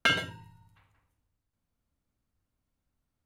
Plastic sewage tube hit 15
Plastic sewage tube hit
tube, Plastic, sewage, hit